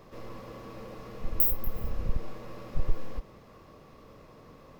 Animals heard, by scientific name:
Acrometopa servillea